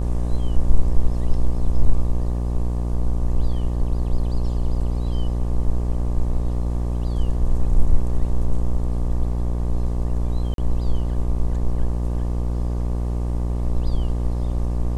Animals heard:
Hawaii Amakihi